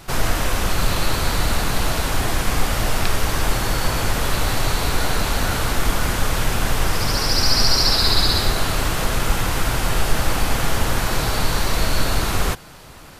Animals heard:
American Crow, Black-throated Green Warbler, Dark-eyed Junco, Pine Warbler